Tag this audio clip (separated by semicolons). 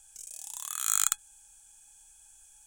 movement; distant; soft; close; lcd; crystal; stereo; spinning; cinematic; up; erratic; loud